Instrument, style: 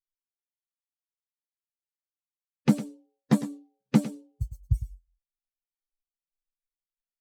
drum kit, funk